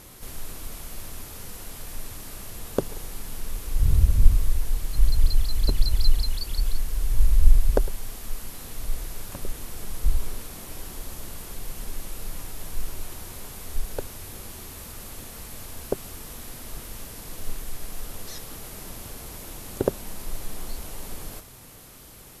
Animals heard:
Hawaii Amakihi